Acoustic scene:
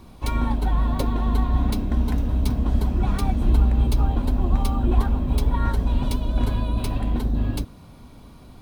car